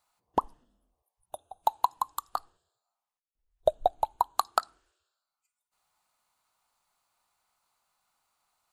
pop-flash-mouth-sounds
Several different sounds of animation made with mouth
cartoon, effects, mouth, pop, sound, whoosh